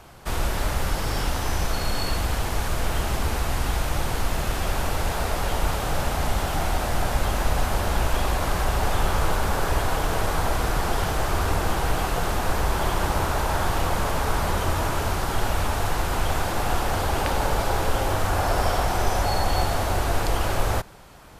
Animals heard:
Black-throated Green Warbler